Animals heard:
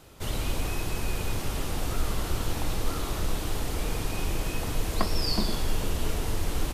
Eastern Wood pewee, Red-eyed Vireo, Tufted Titmouse